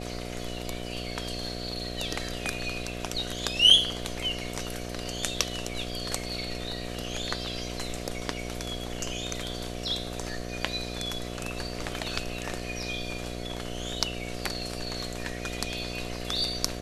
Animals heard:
Iiwi